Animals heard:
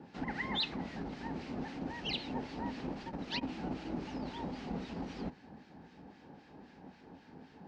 Chinese Hwamei, House Finch